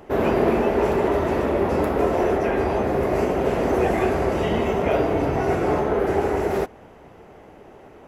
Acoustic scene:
subway station